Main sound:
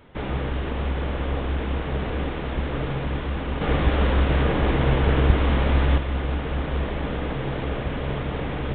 fan